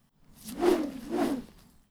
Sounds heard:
whoosh and swoosh and swish